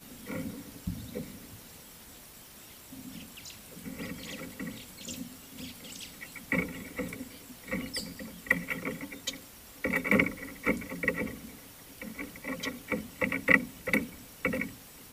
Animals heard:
Red-headed Weaver, White-browed Sparrow-Weaver